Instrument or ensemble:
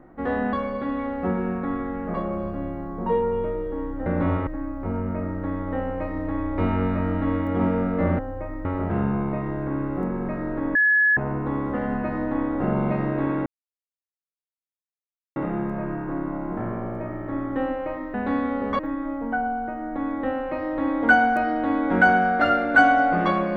solo piano